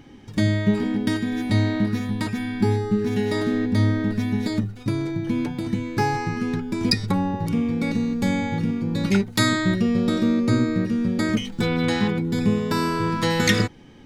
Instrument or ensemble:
acoustic guitar